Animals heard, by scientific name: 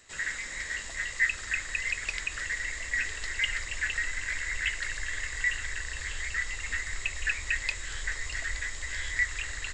Boana bischoffi, Elachistocleis bicolor, Scinax perereca, Sphaenorhynchus surdus